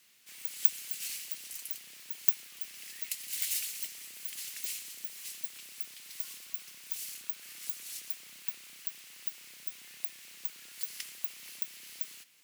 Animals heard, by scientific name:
Cyrtaspis scutata